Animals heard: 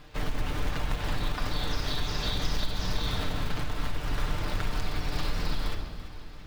Ovenbird, Pine Warbler